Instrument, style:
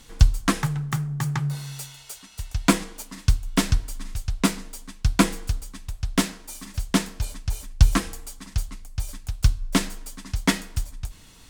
drum kit, rock